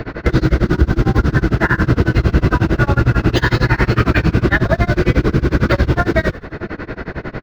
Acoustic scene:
subway